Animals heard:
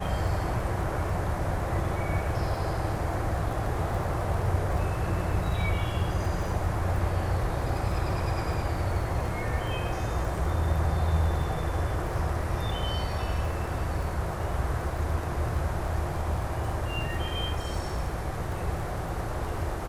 American Robin, Song Sparrow, Wood Thrush